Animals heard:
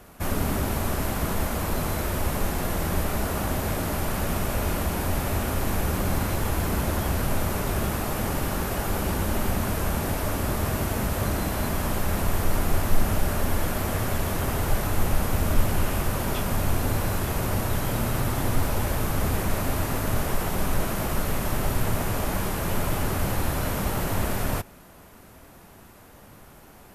White-crowned Sparrow, unidentified bird